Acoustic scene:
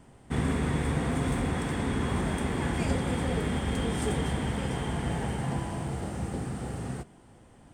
subway